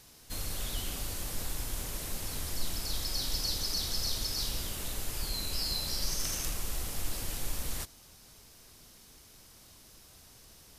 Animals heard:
Black-throated Blue Warbler, Ovenbird